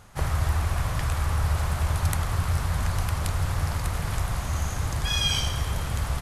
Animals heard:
Blue Jay